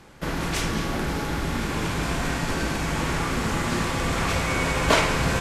Baustelle Propellerflugzeug Glocke entfernt
Construction site, propeller-driven airplane passing, metallic impacts, some voices in the background.